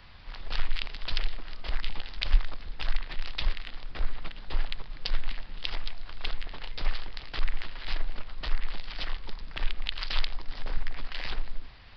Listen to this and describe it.
Footsteps on gravel
Someone walking on gravel. Recorded with Zoom H1